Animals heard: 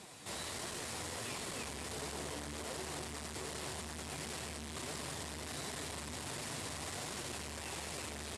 Tufted Titmouse